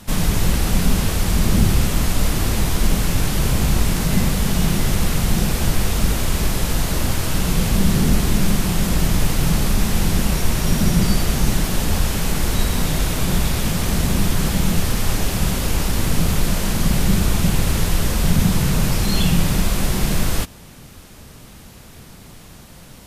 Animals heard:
Black-throated Green Warbler, Red-eyed Vireo